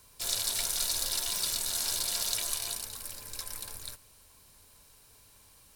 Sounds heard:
sink (filling or washing), water tap and faucet, domestic sounds and home sounds